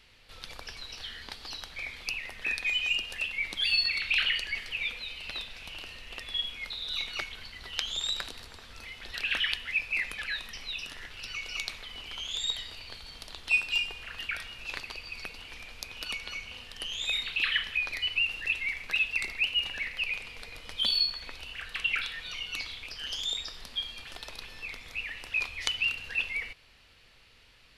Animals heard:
Apapane, Iiwi, Omao, Red-billed Leiothrix